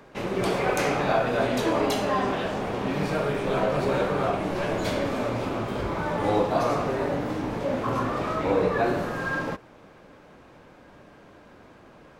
airport small waiting room light crowd kid Pasto Narino, Colombia1
airport small waiting room light crowd kid Pasto Narino, Colombia
small, light, waiting, room, airport, crowd